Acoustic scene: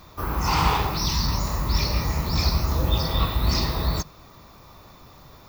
park